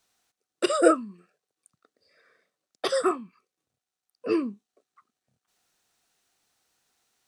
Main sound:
throat clearing